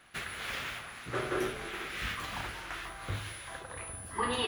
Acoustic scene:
elevator